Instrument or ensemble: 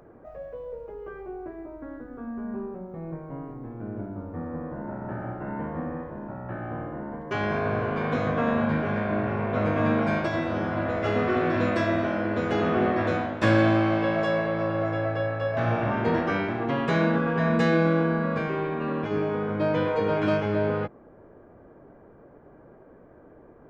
solo piano